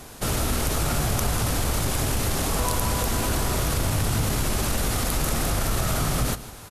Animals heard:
Canada Goose